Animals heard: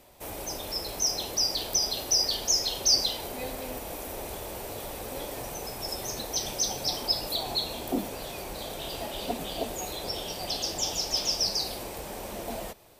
Brown Woodland-Warbler